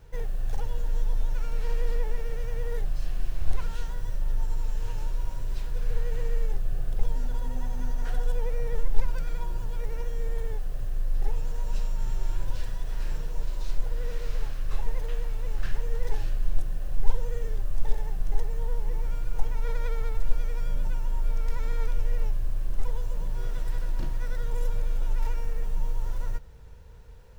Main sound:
mosquito